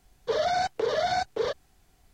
Alarm Malfunction
faster-alarm, siren, small